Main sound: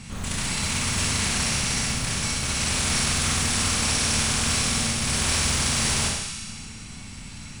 power drill